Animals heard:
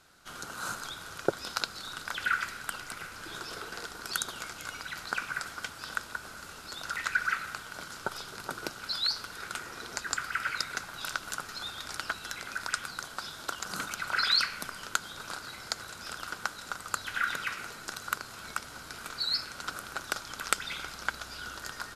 Apapane, Hawaii Akepa, Omao